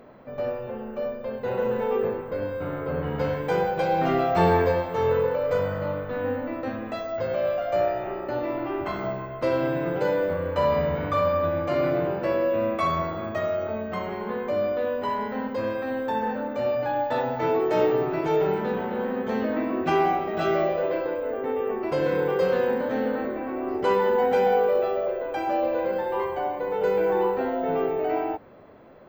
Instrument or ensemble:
solo piano